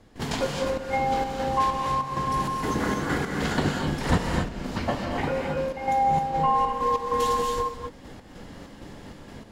Skytrain Acceleration FS
An electric transit train with a linear induction motor accelerating out of a station. Recorded from inside the train.
acceleration, electric, motor, transit-train